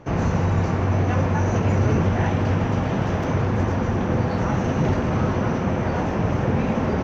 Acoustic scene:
bus